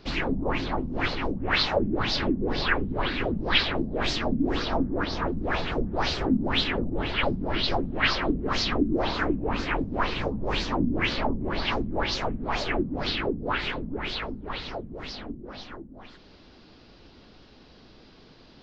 Noise Cache 3
Another weird sound made by "wah wah-ing" and echoing Audacity's noise choices.
weird, psychic, bass, noise, water, space